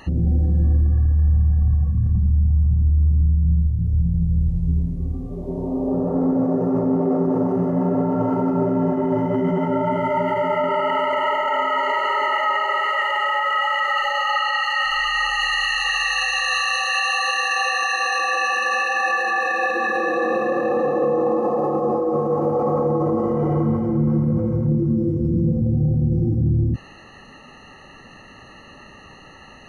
P4+P5 in 37.5 Hz (ambience)
feedback loop going through an improperly connected electrostatic mic, delays, pitch shifters (to justly tuned perfect fourths and perfect fifths), and reverb
ambience, ambient, atmospheric, evolving, feedback, loop